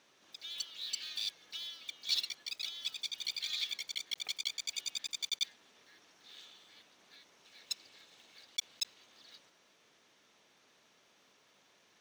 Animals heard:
Long-toed Lapwing